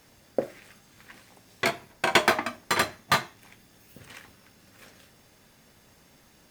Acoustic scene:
kitchen